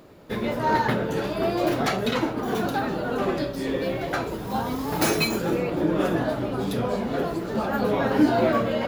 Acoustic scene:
restaurant